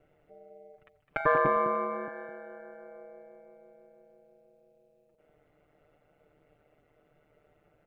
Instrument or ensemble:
electric guitar